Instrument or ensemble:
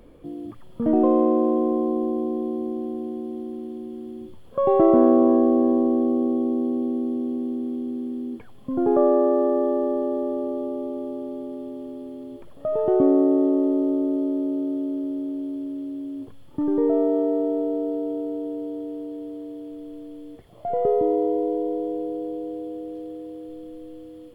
electric guitar